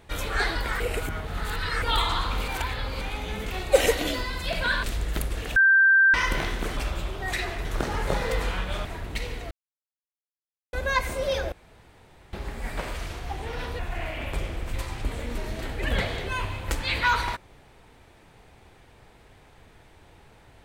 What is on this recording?
20060218.kids.playground
voices of kids playing, unprocessed. Recorded in a courtyard at the Triana district (Seville, S Spain) / voces de niños jugando en un patio del barrio de Triana (Sevilla)